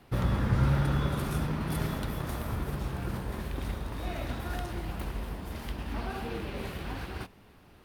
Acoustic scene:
residential area